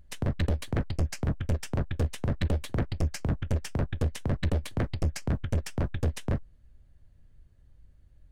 Drum Loop 2 - 119 Bpm
bpm, drum, 119, 2, loop